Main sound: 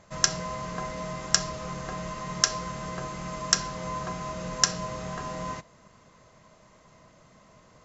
valve